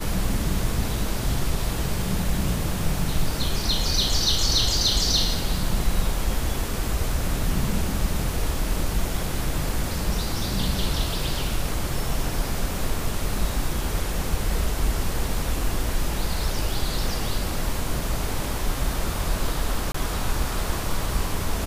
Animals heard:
Black-throated Green Warbler, Common Yellowthroat, Northern Waterthrush, Ovenbird